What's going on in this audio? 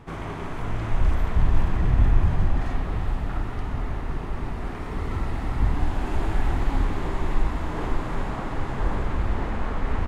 STREET TRAFFIC
Decided to catch the noises of the city street one day, while walking around.